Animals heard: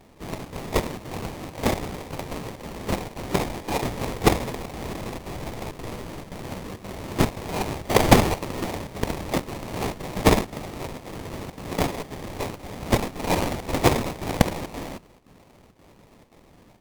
Apapane, Omao, Red-billed Leiothrix